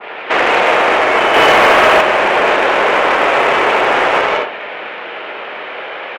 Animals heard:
Hermit Thrush